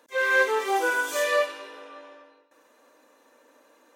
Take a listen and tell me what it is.
player-turn-start
This is a short notification for the start of a player's turn. Created in GarageBand and edited in Audacity.
synthesized, digital, notification, electronic